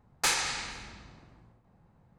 newgarage stairwell1lame
Recorded with cap gun and DS-40. Most have at least 2 versions, one with noise reduction in Cool Edit and one without. Some are edited and processed for flavor as well. Most need the bass rolled off in the lower frequencies if you are using SIR.
convolution, impulse, reverb